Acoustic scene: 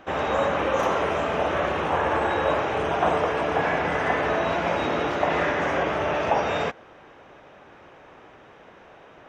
subway station